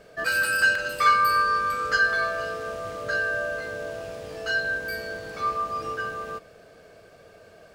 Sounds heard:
wind chime, chime, bell